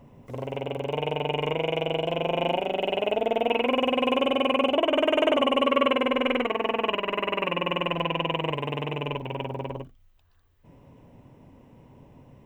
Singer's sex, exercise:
male, scales